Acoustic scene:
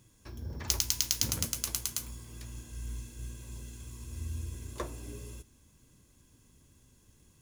kitchen